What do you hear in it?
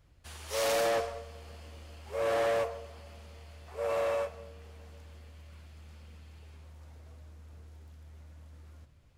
geneva lake boat on departure from lausanne
departure of a paddle steamer boat from CGN fleet on lake leman.
boat, field-recording, paddle, steamer